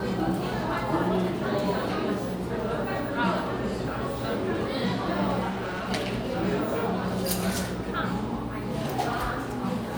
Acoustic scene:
crowded indoor